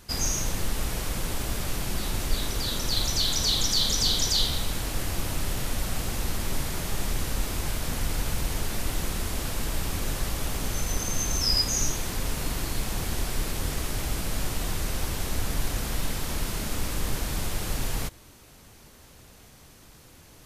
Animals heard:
Black-throated Green Warbler, Ovenbird